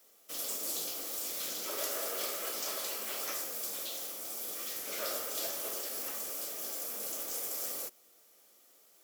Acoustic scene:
restroom